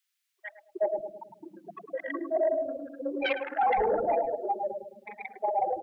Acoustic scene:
subway station